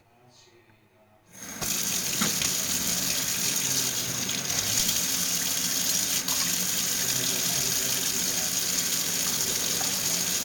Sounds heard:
cutlery dishes, running water